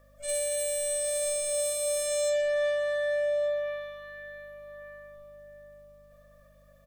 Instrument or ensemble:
psaltery